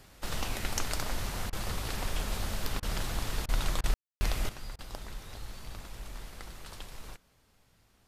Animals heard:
Eastern Wood pewee, Veery